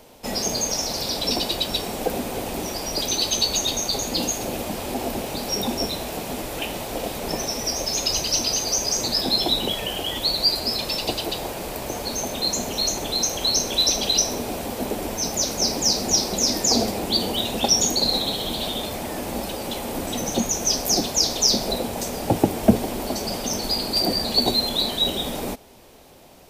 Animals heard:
Brown Woodland-Warbler